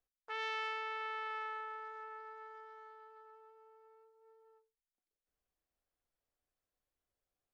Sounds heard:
trumpet, brass instrument, musical instrument, music